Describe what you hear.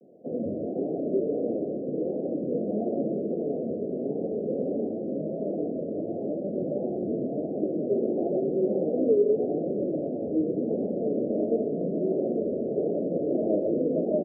130823- piazza s marco II
... walking around piazza s marco...